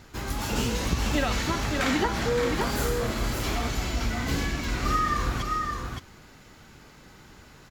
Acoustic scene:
restaurant